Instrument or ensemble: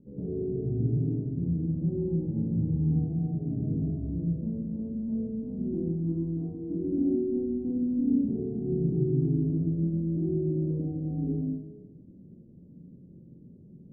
solo piano